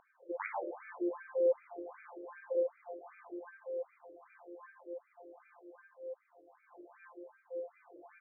G Minor Chrush 4
Smooth, flowing synth pad sound.
minor, instrumental, reverb, dreamy, flowing, moody, haunting, music, atmosphere, loop, soundscape, synthesizer, background, g, smooth, ambience, synth